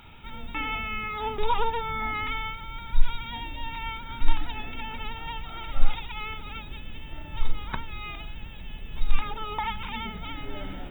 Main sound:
mosquito